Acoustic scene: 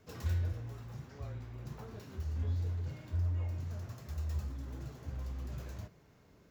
cafe